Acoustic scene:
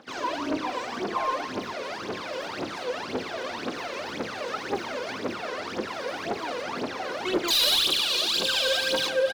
subway